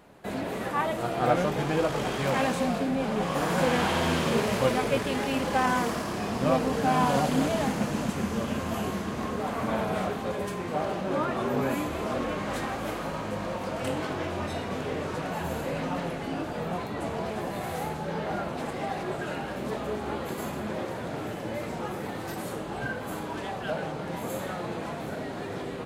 160716 HSN spanish plaza
Spanish Puerto Cudillero on a Saturday evening. People talking vividly. A car passes by.
voices, Asturias, Spain, field-recording, crowd, harbor, street, people